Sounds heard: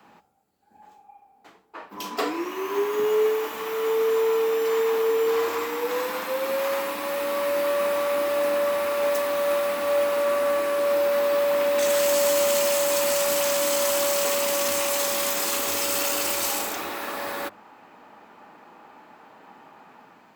footsteps, running water, vacuum cleaner